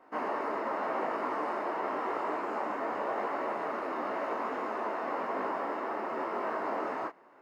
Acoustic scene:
street